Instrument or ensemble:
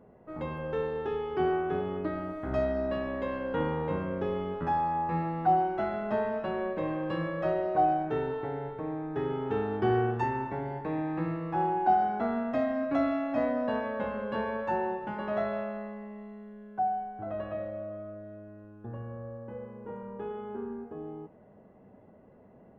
solo piano